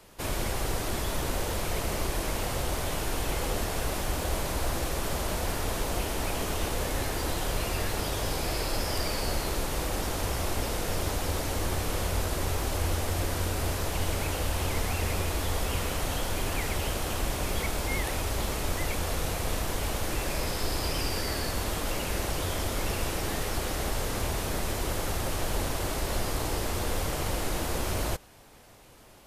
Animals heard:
American Robin, Orange-crowned Warbler